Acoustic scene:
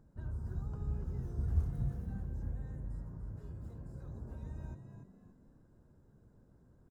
car